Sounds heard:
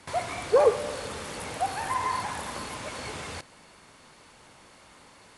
bird, wild animals, animal